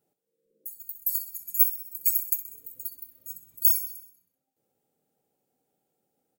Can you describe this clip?
cat bell
a bell of a cat collar